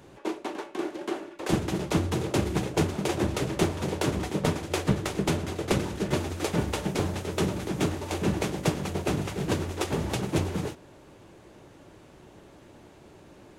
110611-001 bateria rehearsal tijuca style
Samba batucada rehearsal at the Berlin Carnival of Cultures June 2011 (Karneval der Kulturen). The band is playing the rhythm style of the Samba school of Tijuca from Rio de Janeiro, Brazil. Zoom H4n
bateria, batucada, berlin, bloco, brazil, caixa, carnaval, carnival, drum, escola, escola-de-samba, karneval, percussion, repinique, rio, rio-de-janeiro, samba, samba-groove, samba-rhythm, samba-school, tijuca